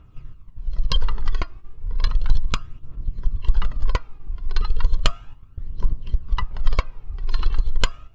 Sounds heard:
mechanisms